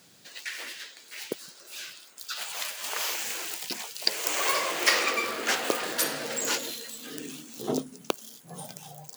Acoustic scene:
elevator